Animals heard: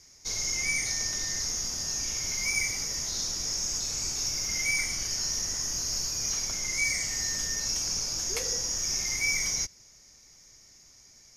Amazonian Motmot, Hauxwell's Thrush, Spot-winged Antshrike